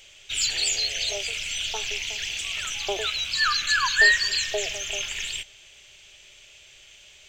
Stereo Mic Experiment #2
This is a little experiment. I had two stereo mics recording into two separate recorders. A rode NT4 into a Zoom 4 and an MS set up using a Sennheiser 416 paired with a MKH-30 staight into the Zoom H4n. The Rode NT4 was positioned by the lake, surrounded by wonderful frog sounds, the MS was 80 metres away from the lake. I rolled on both recorders and made a sync point with a loud clap near the Rode mic.
Using Reaper, i synced the two tracks, then did a very long cross fade (almost the duration of the trach ie 2 plus minutes) In this piece the pespective travels from the lakeside mic to the distant mic. The idea being that i would create the sound illusion of moving from the lake to 80 metres away from the lake.